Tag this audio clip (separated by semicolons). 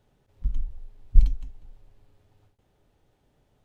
move; microphone; condenser